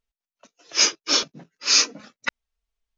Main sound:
sniff